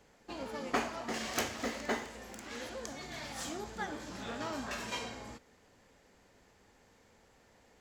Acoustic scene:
cafe